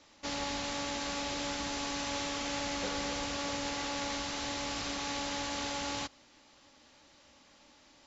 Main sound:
fan